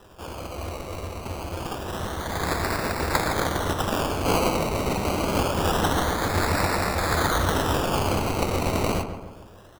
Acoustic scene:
restroom